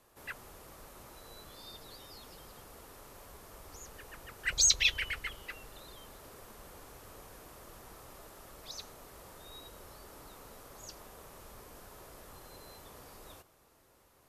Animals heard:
American Robin, Hermit Thrush, White-crowned Sparrow